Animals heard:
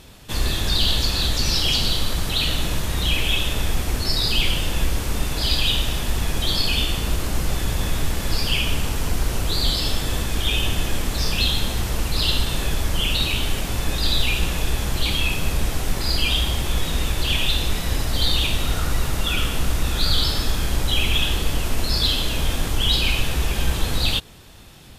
American Crow, Blue Jay, Ovenbird, Red-eyed Vireo